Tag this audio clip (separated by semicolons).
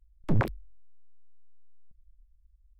drum; bass